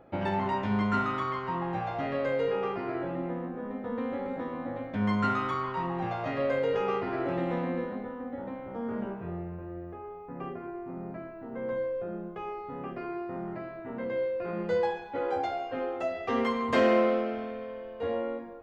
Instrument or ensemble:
solo piano